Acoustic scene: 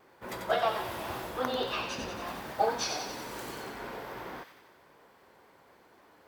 elevator